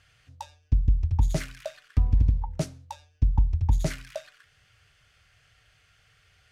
Weird Drum Loop
Bpm: 96